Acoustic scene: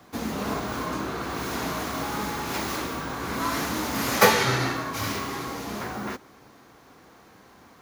crowded indoor